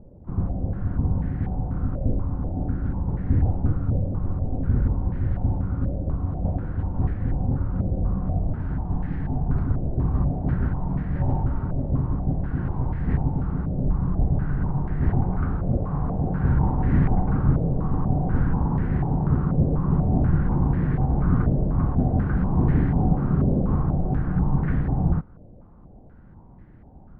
inside the 'cremallera' of núria, a little train climbing the Pyrenees mountains
more quiet take